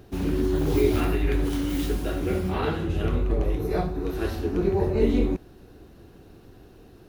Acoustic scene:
crowded indoor